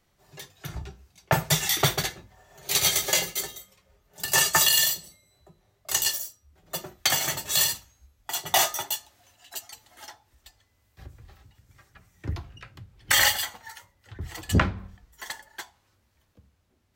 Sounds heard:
cutlery dishes, wardrobe drawer open close